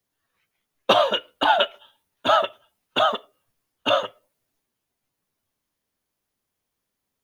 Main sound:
cough